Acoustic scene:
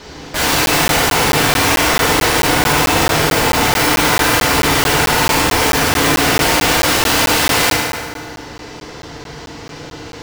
street